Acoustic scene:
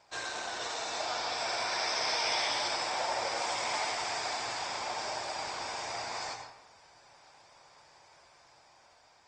street